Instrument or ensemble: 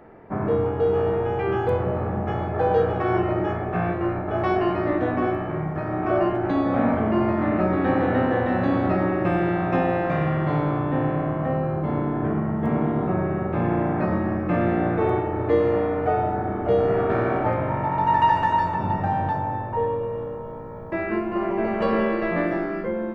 solo piano